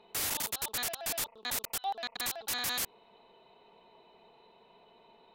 A strange little sound I made. Messed around with my voice recorded with a headset mic and white noise in Audacity.
electric, electronic, glitch, glitchy, malfunction, noise, snow, static, strange, weird